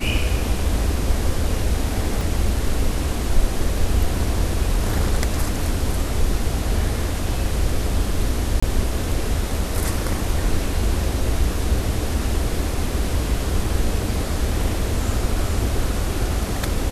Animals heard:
Great Crested Flycatcher